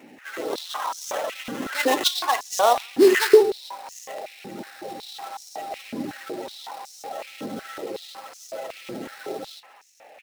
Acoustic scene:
cafe